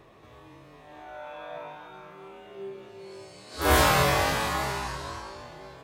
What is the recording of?
Extremely slowed down stomping with a lot of digital sounding howling while the volume increases in waves. Resembles warped chimes. Recorded on mac Apple built in computer microphone. Sound was further manipulated in Reaper sound editor.